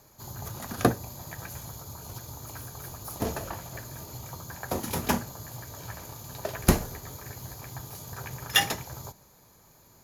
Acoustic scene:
kitchen